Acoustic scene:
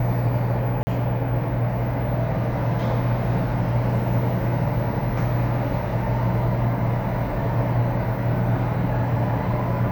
elevator